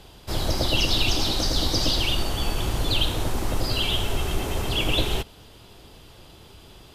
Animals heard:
Black-throated Green Warbler, Ovenbird, Red-breasted Nuthatch, Red-eyed Vireo